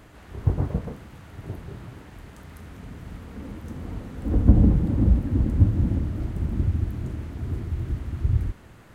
Remix of noted sound (see above). I added + 6dB of compression and make-up gain and lowered the high-frequencies a little. So, a thunder storm rolls in and you grab all your recording gear and rush out to stand under your verandah and realise the rain on the tin roof is too noisy...so you go stand in your garage with the door up (not happy with the rain on the paving which is a bit loud but what can you do)...and wait and wait...and just as the perfect thunder clap happens all the dogs in the neighbourhood start barking, or a car goes past...so you give up and just before the garage door closes you see a huge flash so you quickly stop the door closing and stick the microphone through the 10 cm gap at the bottom…this is what you get. Not great but it's clean and interesting.